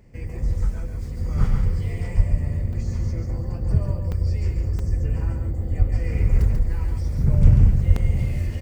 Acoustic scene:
car